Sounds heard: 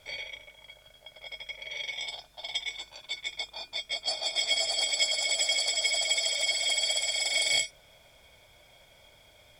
coin (dropping), domestic sounds and home sounds